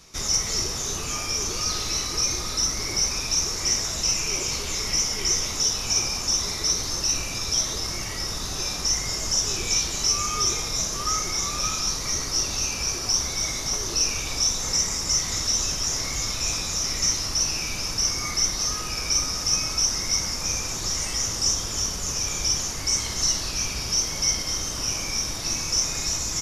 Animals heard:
Chestnut-winged Foliage-gleaner, Hauxwell's Thrush, Russet-backed Oropendola, Undulated Tinamou